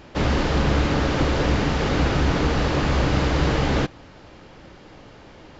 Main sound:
fan